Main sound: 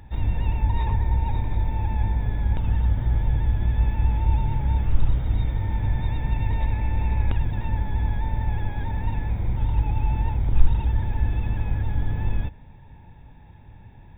mosquito